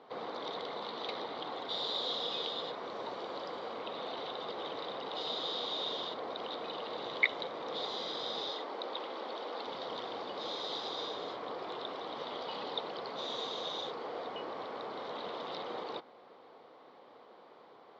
Scuba Diver Worker
Submarine workers breathing and fumbling around.
breath, breathing, liquid, sea, sink, sinking, subsea, swim, swimming, uboot, underwater, water, worker